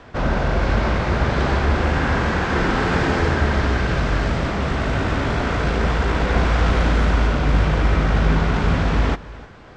Tower Garage ruff--16
field recording from top of the garage in shopping centre
field, traffic